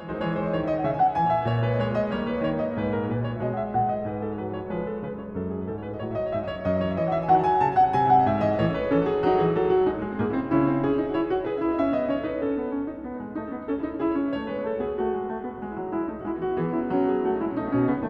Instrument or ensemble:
solo piano